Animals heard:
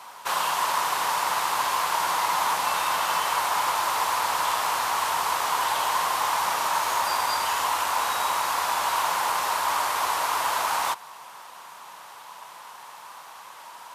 Black-throated Green Warbler, Hermit Thrush